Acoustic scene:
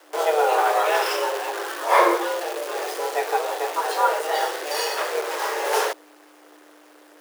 restaurant